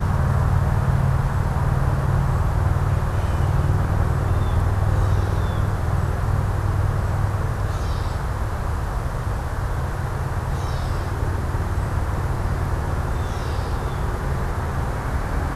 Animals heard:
Blue Jay, Gray Catbird